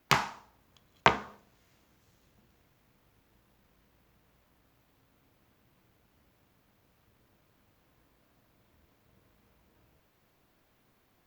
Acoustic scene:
kitchen